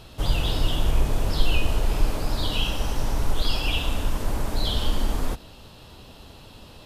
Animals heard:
Northern Parula, Red-eyed Vireo